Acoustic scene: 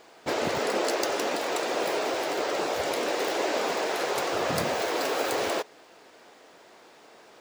residential area